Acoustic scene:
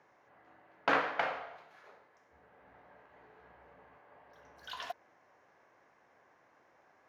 restroom